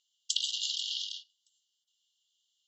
Rolling lots of dice (D&D)
Rolling a whole bunch of dice, as though in a game of Dungeons & Dragons.
Created for the visual novel, "My Poison Summer."
rolling, DM, role-play, dice, D20, play, DND, player, rolls, roll, RPG, dungeons-and-dragons, die, roleplay